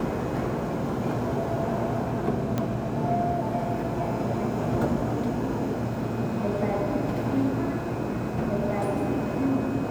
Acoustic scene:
subway station